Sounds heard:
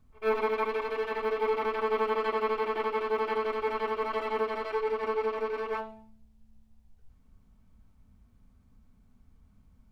bowed string instrument, musical instrument, music